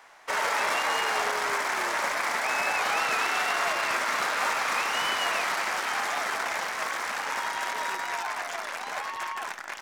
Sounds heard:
applause, crowd, cheering, human group actions